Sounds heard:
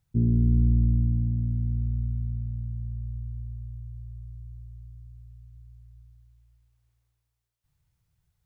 bowed string instrument, musical instrument, music